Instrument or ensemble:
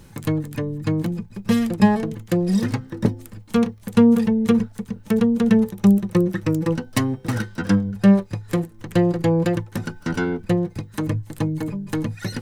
acoustic guitar